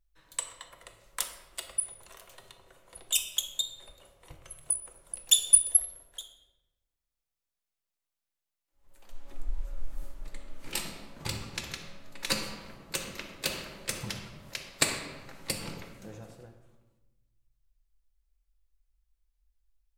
02 repairing a motorcycle
Sound of reapirnig motorcycle
Czech, CZ, Panska